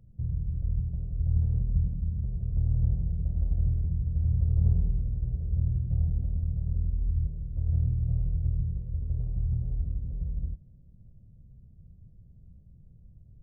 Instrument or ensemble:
bass drum